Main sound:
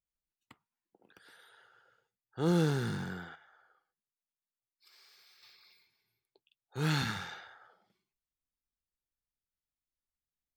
sigh